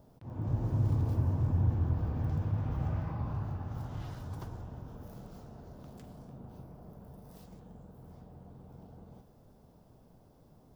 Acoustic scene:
car